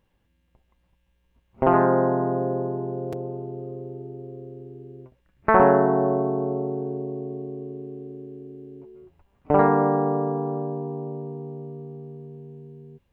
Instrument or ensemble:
electric guitar